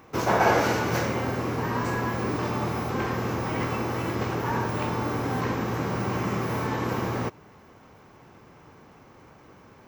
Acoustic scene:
cafe